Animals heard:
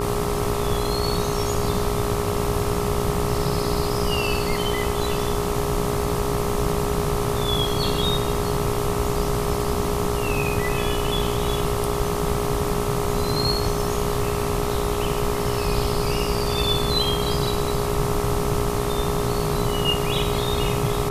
Hermit Thrush, Orange-crowned Warbler